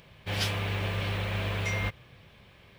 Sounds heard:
microwave, phone ringing